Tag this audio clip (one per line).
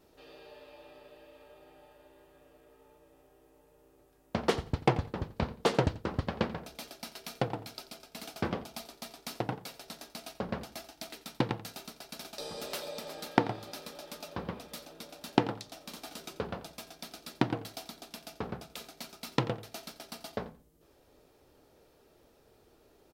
shark
jazz
manikin
london
samples
producer
space
free
ace
time
drum
robot